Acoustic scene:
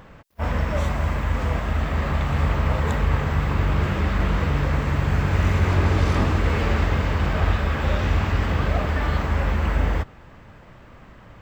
residential area